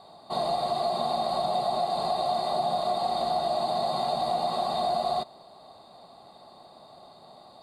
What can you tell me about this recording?
Water goes through radiator in a bathroom, also you can hear many connecting water activities. Recorded on Barcus Berry 4000 mic and Tascam DR-100 mkII recorder.